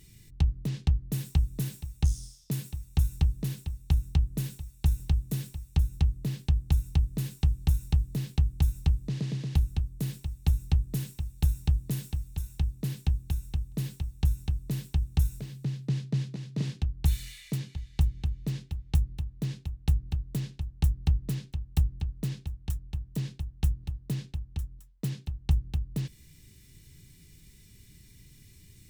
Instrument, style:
drum kit, rock